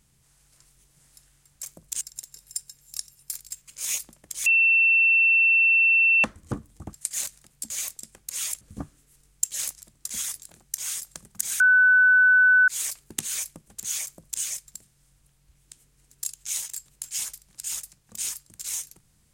Peling Carrots
chef, EM172, LM49990, Primo, vegetables